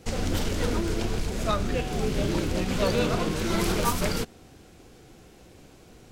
A walk-through on the weekly market of Piégut-Pluviers (F) on Wednesdag 16 May 2012. People talking in French, Dutch, Engliush.